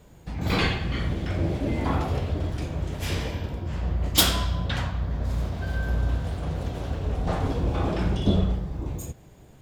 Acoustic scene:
elevator